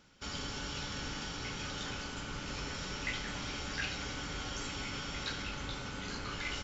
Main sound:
pump